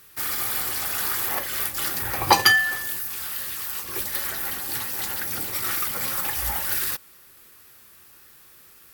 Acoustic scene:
kitchen